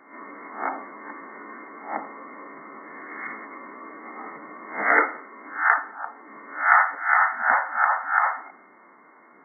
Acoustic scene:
kitchen